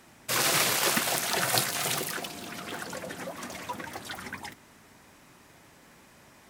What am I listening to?
water pour dump from bucket onto street and into drain
drain, water, pour, from, into, bucket, dump, onto, street